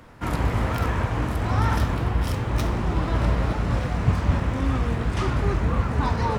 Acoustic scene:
residential area